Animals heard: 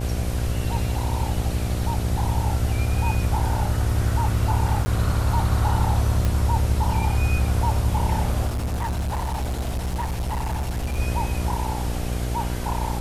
Blue-naped Mousebird, Ring-necked Dove